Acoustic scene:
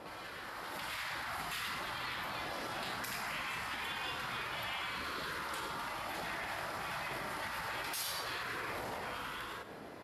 cafe